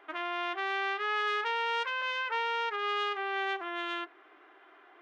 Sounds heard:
trumpet, brass instrument, musical instrument, music